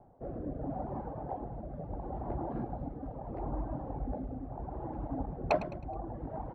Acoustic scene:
subway station